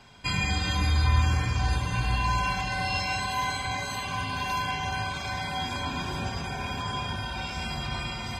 Wind chimes - Sound Design
Recording of windchimes and then processed in software.
Windchimes, Atmospheric, Soundscape